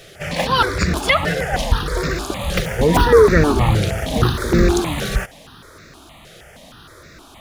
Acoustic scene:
park